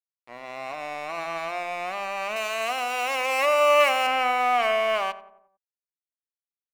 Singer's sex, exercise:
male, scales